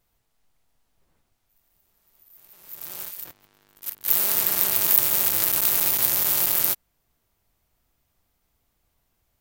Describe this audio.
Broken Energy Saving Lightbulb 01
An energy-saving lightbulb in my living room started blinking. (You know the ones with the swirly spiral?)
Before replacing it I recorded the electronic noise it makes using a Maplin TP-101 Telephone Pick-Up connected to my Zoom H1.
This is the first recording. The light was always on and I simply brought attached the pickup coil to the lampshade. The lightbulb would go through periods of staying on normally (no blinking) where it was mostly silent(or slight buzz). And then would go into this very irritating random flickering, when the pick-up coil would get all this electronic noise.
If you think the noise is irritating, the light flickering is actually much worse! You could not stay in the room for more than a couple of minutes without going mentally insane.
Note that when flickering the lightbulb produces no audible noise. The noise is only electronic and cannot be recorded with a normal microphone. A telephone pickup or some other type of coil must be used to record it.
telephone-pickup, bulb, blinking, buzzing, coil, short-circuit, electric, static, lightbulb, spark, buzz, noise, energy-saving, malfunction, irritating, light